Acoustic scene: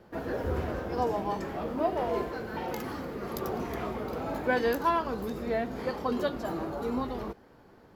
restaurant